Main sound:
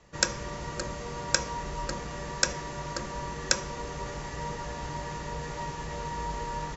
valve